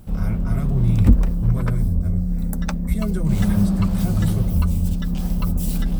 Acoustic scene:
car